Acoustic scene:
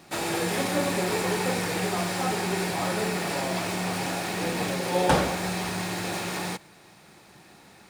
cafe